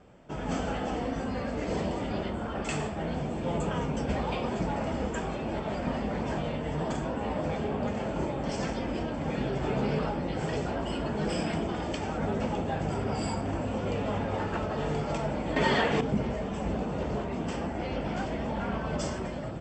Singaporian Food court ambience
Recorded on a recent trip to Singapore in one of the many food courts there. This is an ambience of the food court with loads of people having their lunch.
hall, food-court, people, crowd, ambience, ambient, ambiance, singapore, chatting, food, noise